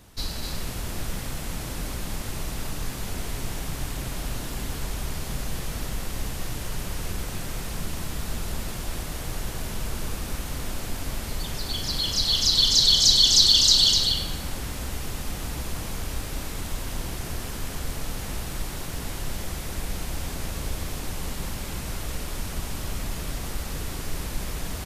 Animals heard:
Ovenbird